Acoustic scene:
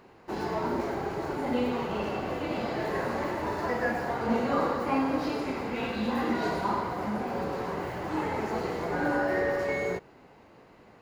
subway station